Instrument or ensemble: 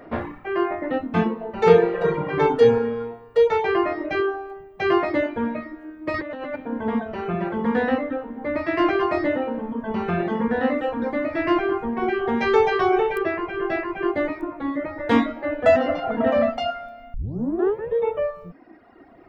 solo piano